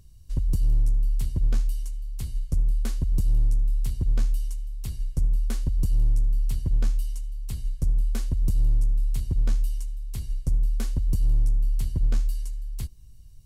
sewer cap2 90bpm
dragging bassline, good groove, produced in reason......